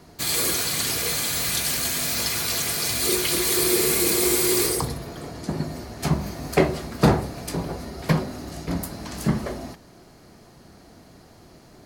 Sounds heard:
footsteps, running water